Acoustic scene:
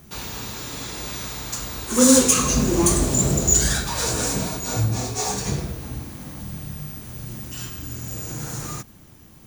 elevator